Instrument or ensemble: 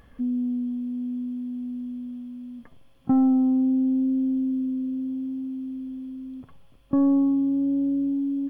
electric guitar